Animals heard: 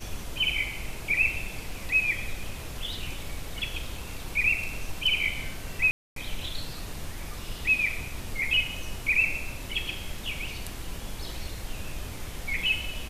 American Robin, Black-throated Green Warbler